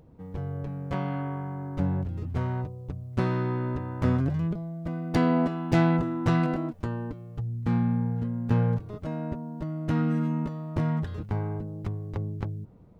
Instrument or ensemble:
acoustic guitar